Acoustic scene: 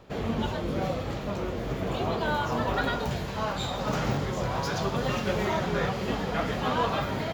crowded indoor